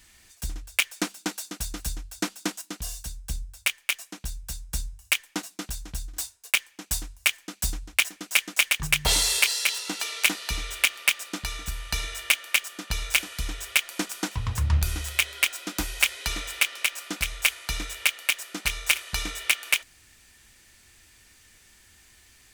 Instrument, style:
drum kit, latin